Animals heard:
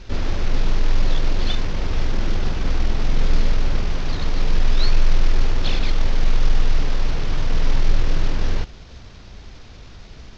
Eurasian Skylark, Hawaii Amakihi